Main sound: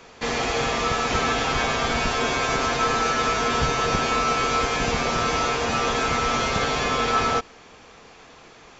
fan